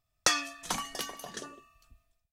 PliersHitBottom-BowlFellDown-SM58held2ftaway
These samples are from the 11 1/2" sized commercial stainless steel mixing bowl.
The bowl was suspended sideways from a single hooked wire, for the smallest deadening of the sound from anything touching it. I ... struck the bottom of the bowl a little too hard, with my 8" needlenose pliers, sending it crashing to the floor which ... resulted in an interesting result.
struckWithPliers, 11-5inchBowl, bowlFell